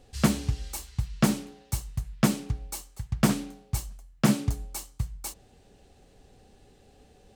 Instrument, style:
drum kit, rock